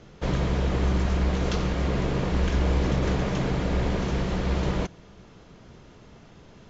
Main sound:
fan